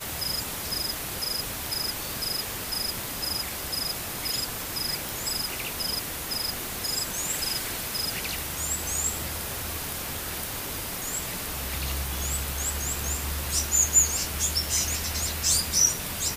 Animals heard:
African Gray Flycatcher, Red-cheeked Cordonbleu